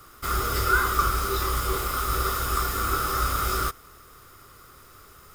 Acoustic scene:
residential area